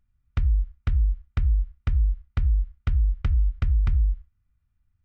Silene Drums 120 01
Electronic rock rhythm soft distorted and compressed
beat, drum, loop